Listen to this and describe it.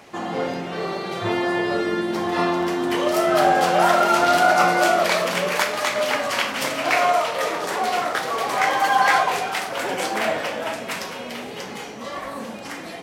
120731 Venice AT CafeFlorian F 4824
The orchestra at the Café Florian on the Piazzale San Marco, just finishing some catchy chinese tune for som chinese tourists, who then start vigorously applauding.
These are some recordings I did on a trip to Venice with my Zoom H2, set to 90° dispersion.
They are also available as surround recordings (4ch, with the rear channals at 120° dispersion) Just send me a message if you want them. They're just as free as these stereo versions.